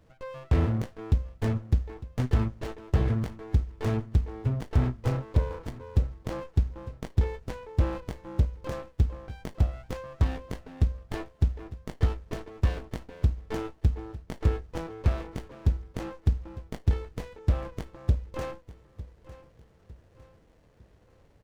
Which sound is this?
Stop drugs music
This music was created to help people suffering from drug addiction
atmosphere, background, banana, hiphop, instrumental, music, sample, sound, soundscape, stereo